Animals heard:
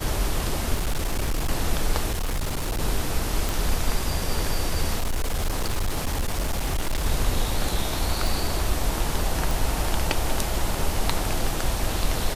Black-throated Blue Warbler, Ovenbird, Yellow-rumped Warbler